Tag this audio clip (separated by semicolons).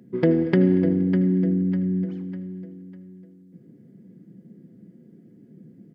Acoustic; Acoustic-Bass; Bass; Build; Music-Based-on-Final-Fantasy; Sample